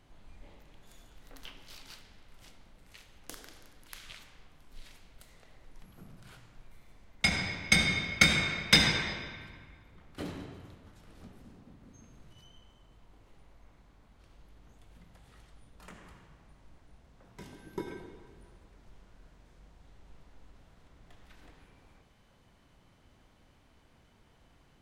Foolin around with pieces of metal in a trainyard hall in Sweden.
clipping, hall, hit, metal, sweden, train